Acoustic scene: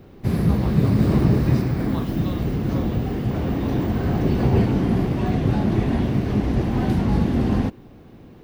subway